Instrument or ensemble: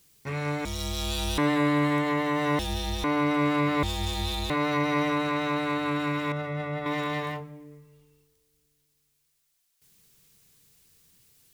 cello